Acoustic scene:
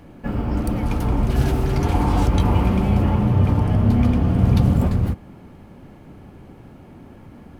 bus